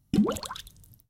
a water bubble made with air-filled bottle
under water of a sink
this one is bigger with some sparkling
recorded with sony MD recorder and stereo microphone